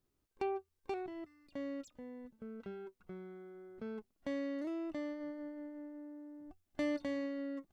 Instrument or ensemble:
acoustic guitar